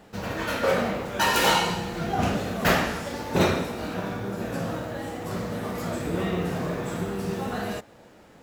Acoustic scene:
cafe